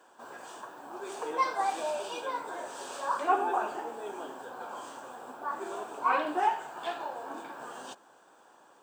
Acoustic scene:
residential area